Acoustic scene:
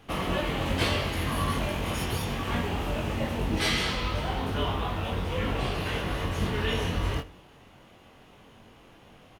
subway station